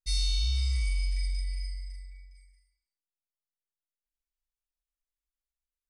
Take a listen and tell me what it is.
A curious yet unnerving sounding hit intended to startle audiences.